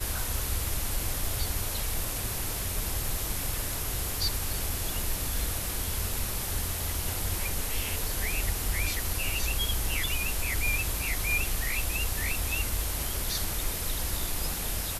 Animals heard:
Erckel's Francolin, Hawaii Amakihi, Red-billed Leiothrix